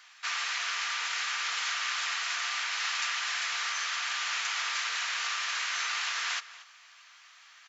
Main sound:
fan